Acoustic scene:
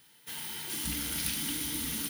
restroom